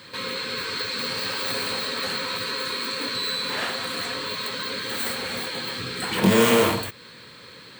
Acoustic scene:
kitchen